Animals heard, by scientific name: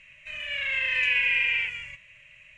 Ameerega picta, Physalaemus albonotatus